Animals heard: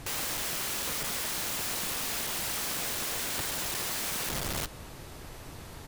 Red-eyed Vireo